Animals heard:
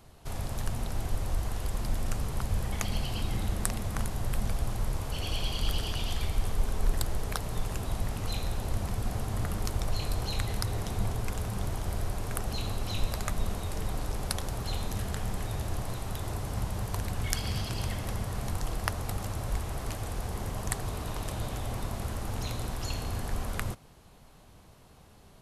American Robin